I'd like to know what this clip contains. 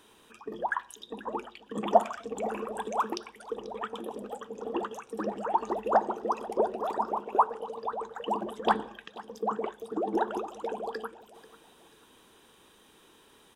Water Bubbles 01
bubble, bubbles, liquid, splashing